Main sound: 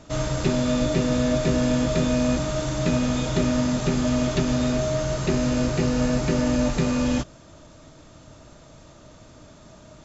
slide rail